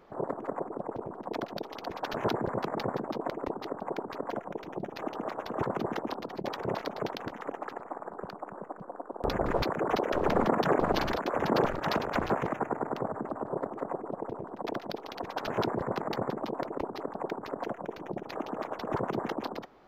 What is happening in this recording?
One in a small series of odd sounds created with some glitch effects and delays and filters. Once upon a time these were the sounds of a Rhodes but sadly those tones didn't make it. Some have some rhythmic elements and all should loop seamlessly.